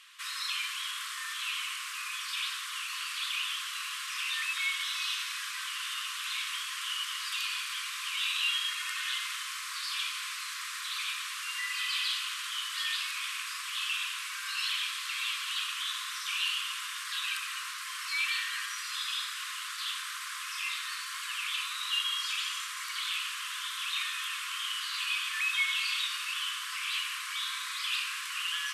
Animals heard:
Red-eyed Vireo, Wood Thrush